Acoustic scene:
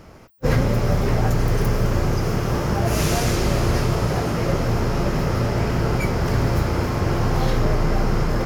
subway